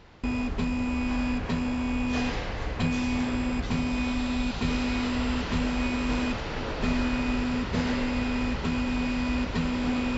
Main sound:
slide rail